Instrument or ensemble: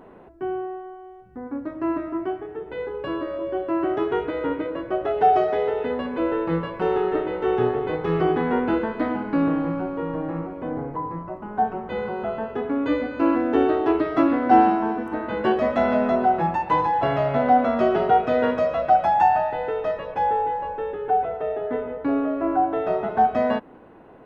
solo piano